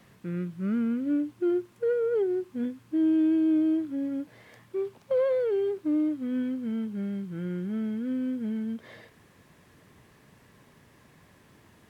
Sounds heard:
singing, human voice